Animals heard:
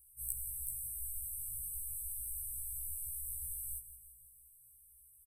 Red-eyed Vireo